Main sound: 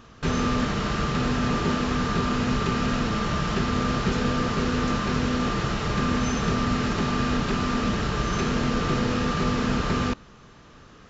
slide rail